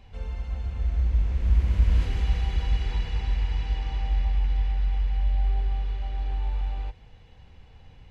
Curious Ambience
An atmospheric track great for films and video games. I made it with FL Studio and EW Composers cloud. I would love to see what you do with it! Send a Link!
Piano, Harp, Vocal, Music, Fiction, Fantasy, Dwarf, Curious, Calm, Strings, Cinematic, Ambient, Beautiful, Elf, Soft, Flute, Game, Video, Film, Mystery